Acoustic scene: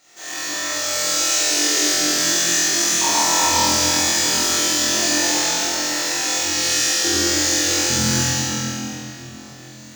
restroom